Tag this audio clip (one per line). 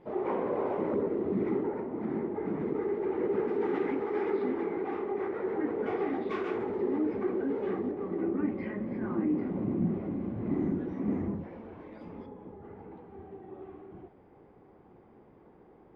London
metro
station
train
transport
tube
underground